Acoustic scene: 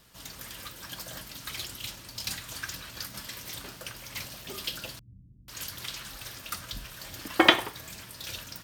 kitchen